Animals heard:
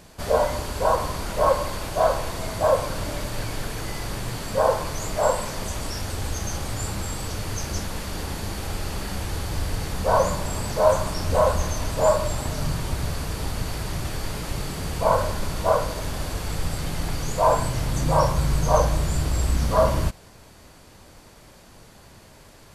Chestnut-capped Brushfinch